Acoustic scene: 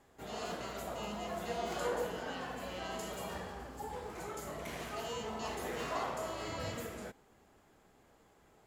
cafe